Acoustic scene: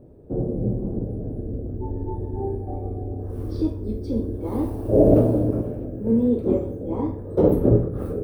elevator